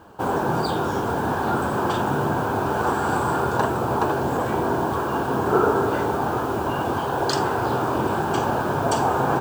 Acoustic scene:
residential area